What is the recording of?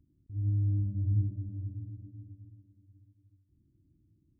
rnd moan2
Organic moan sound
Outdoors, Atmosphere, Creepy, Ambience, Horror